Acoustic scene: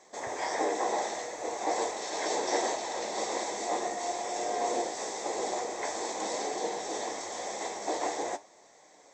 subway